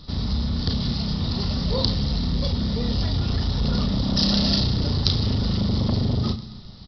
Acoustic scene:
residential area